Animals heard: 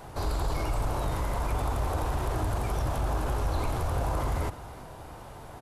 Wood Thrush